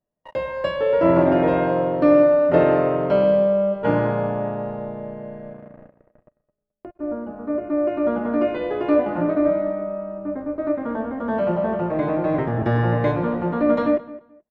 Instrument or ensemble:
solo piano